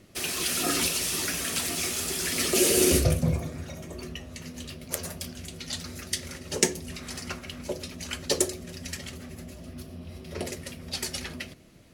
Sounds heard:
running water, toilet flushing